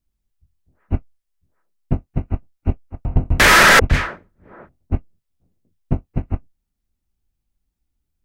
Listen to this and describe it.
Massive Loop -11
A four bar electronic loop at 120 bpm created with the Massive ensemble within Reaktor 5 from Native Instruments. A loop with an experimental industrial feel. Normalised and mastered using several plugins within Cubase SX.
electro, loop, electronic, industrial, rhythmic, 120bpm